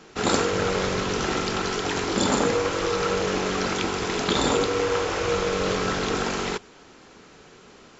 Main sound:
pump